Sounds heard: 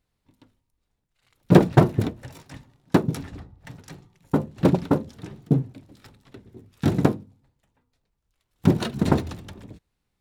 thump and thud